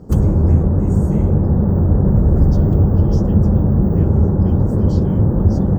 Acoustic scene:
car